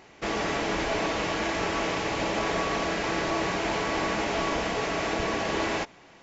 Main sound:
fan